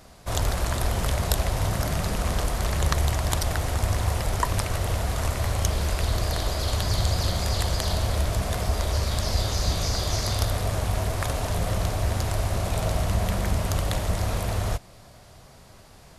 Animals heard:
Ovenbird